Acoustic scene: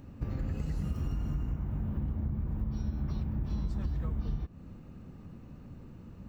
car